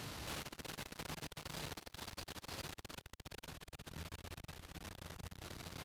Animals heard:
Ovenbird